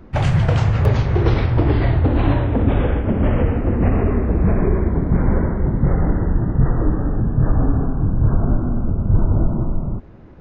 An attempt to make a going into slow motion type sound.
motion, power-down, power-down-slow, request, slower, wind-down